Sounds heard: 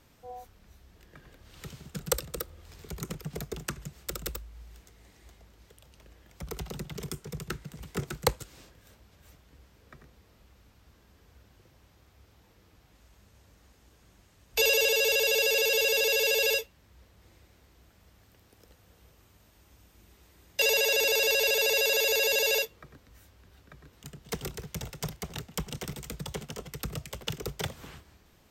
keyboard typing, phone ringing